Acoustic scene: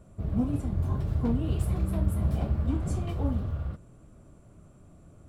bus